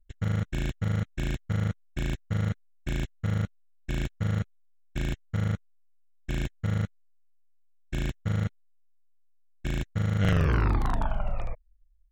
8 bit heart beat
Heart beat for game